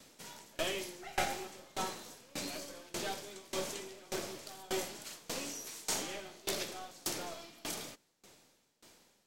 city town Havana afternoon balcony
city town old Havana afternoon balcony
havana, old, town